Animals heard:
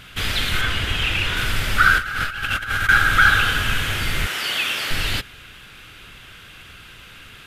American Crow, Louisiana Waterthrush, Red-eyed Vireo